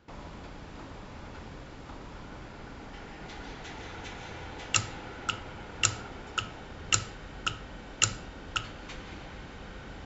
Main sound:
valve